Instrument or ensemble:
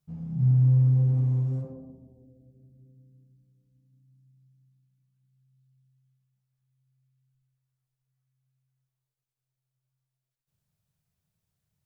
bass drum